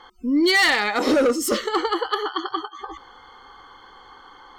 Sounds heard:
laughter, human voice